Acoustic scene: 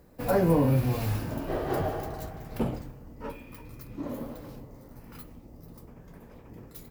elevator